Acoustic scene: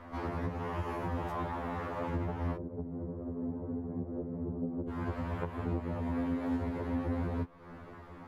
street